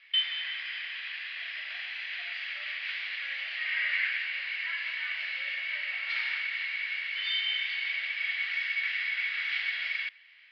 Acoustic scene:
subway station